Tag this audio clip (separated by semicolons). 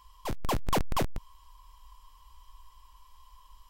game; 8; SFX